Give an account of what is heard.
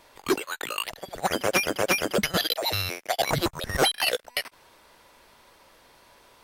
rythmc pinball
A LITTLE SPASTIC, THIS ONE. one of a series of samples of a circuit bent Speak N Spell.
lo-fi, bent, glitch, circuit, speak, spell, lofi, circuitbent